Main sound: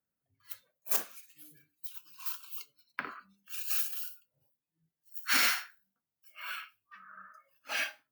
sneeze